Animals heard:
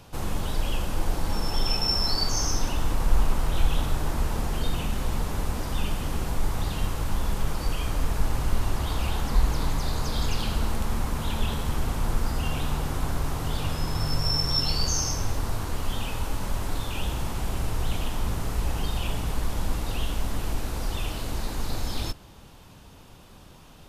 Black-throated Green Warbler, Ovenbird, Red-eyed Vireo